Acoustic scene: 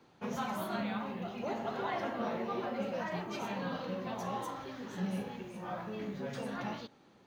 crowded indoor